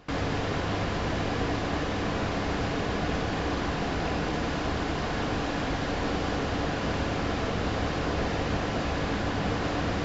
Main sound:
fan